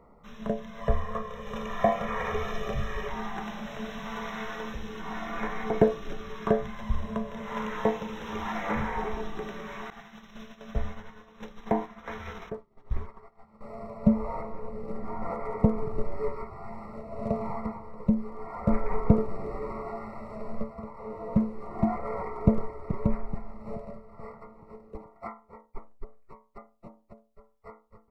Sound of vinyl transients going through a frame drum resonator in kaivo...